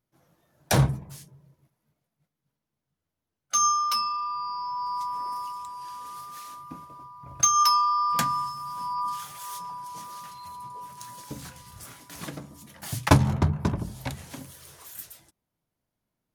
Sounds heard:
bell ringing, door open close